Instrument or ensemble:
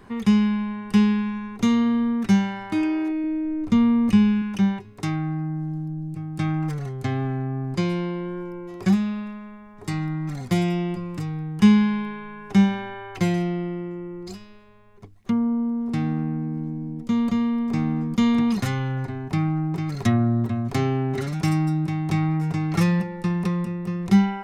acoustic guitar